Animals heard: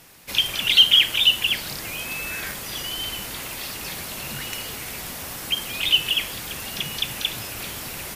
Common Bulbul